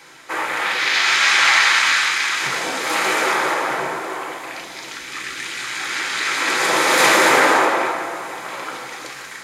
124-Portsmouth-Pebble-beach-2-minutes
Seaside recording at the Portsmouth beach April 2012, with an Olympus LS-10.
No filtering, no editing.
Just another day with Stout Games!
beach, field-recording, ocean, pebble-beach, pebbles, sea, stones, stout-games, water, waves